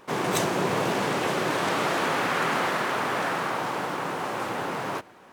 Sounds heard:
wind